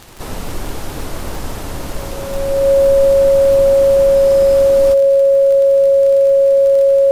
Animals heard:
Black-throated Green Warbler